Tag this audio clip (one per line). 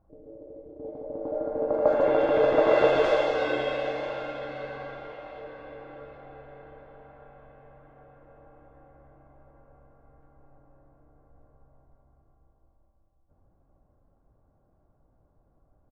attack
cymbal
long
roll
swell